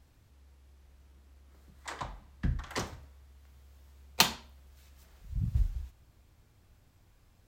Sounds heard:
door open close, light switch